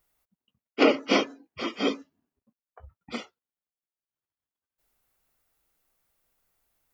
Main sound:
sniff